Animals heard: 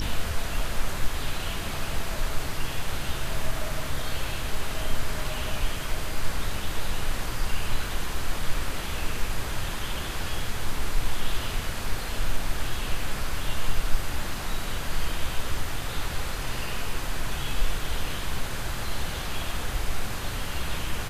Red-eyed Vireo